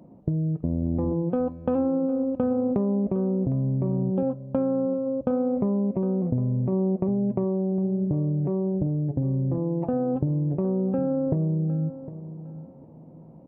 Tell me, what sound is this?
Eminor theme 84bpm
guitar, lallifraendi, simple, chords, spanish